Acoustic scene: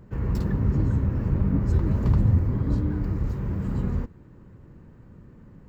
car